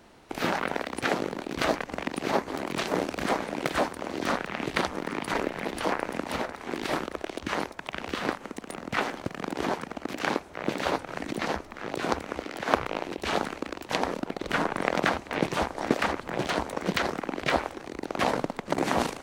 footsteps snow crunchy close metallic clink
Close recording of a single person's footsteps in the snow on a winter's day. The snow was dry, so the sound is crunchy. Clothes/zippers can be heard clinking. Recorded using a Neumann KMR 81i, sound devices 744 T.